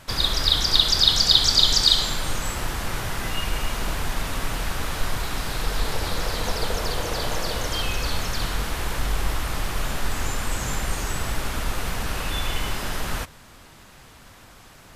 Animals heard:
Blackburnian Warbler, Ovenbird, Wood Thrush